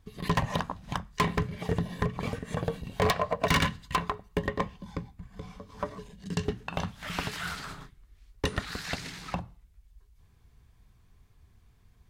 handling furniture
Furniture being handled in apartment. Recorded with mixpre6 and Sennheiser mkh416p48.